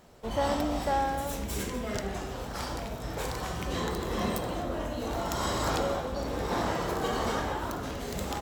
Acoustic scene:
restaurant